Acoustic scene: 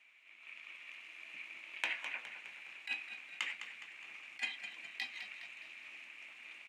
kitchen